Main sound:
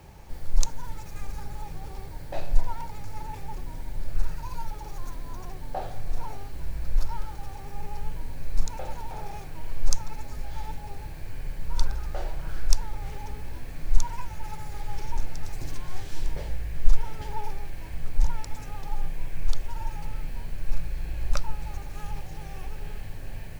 mosquito